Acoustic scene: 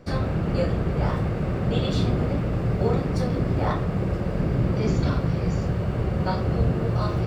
subway